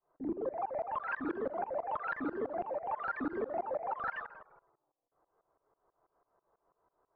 Synth loop fade buff power rise magic pitch up
buff, fade, loop, magic, pitch, power, rise, Synth, up